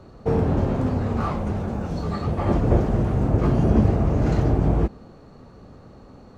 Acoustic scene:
bus